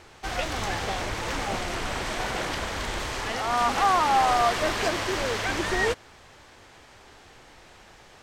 Seaside Afternoon
Recorded on a late summer afternoon at a beach on the Vineyard Sound with a Zoom H2, using the internal mics. Intermittent voices and a dog can be heard in the background.
seaside, beach